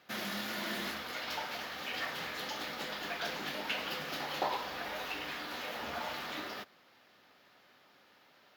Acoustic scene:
restroom